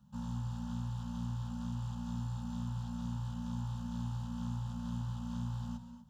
fridge demon pulsating compressor click on with false starts close +roomtone with low-level fridge
click, close, compressor, demon, false, fridge, pulsating, room, starts, tone